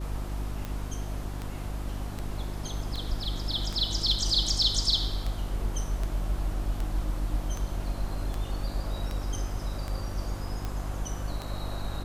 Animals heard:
Ovenbird, Rose-breasted Grosbeak, Winter Wren